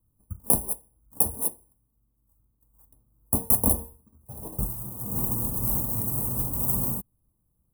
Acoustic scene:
kitchen